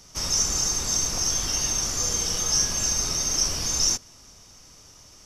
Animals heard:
Undulated Tinamou, unidentified bird